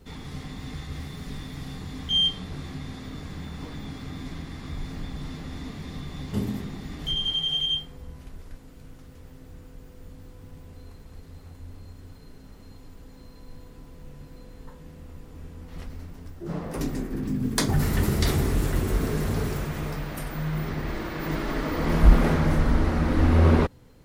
subjetive transit from apartment door to elevator to lobby.